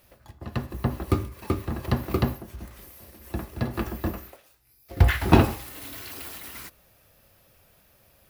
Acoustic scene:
kitchen